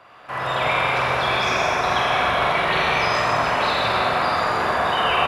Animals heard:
Gray Catbird